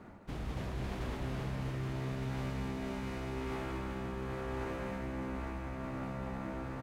Mechanical synth swell FX pad.
Kinda dark undertones with a bit of distortion.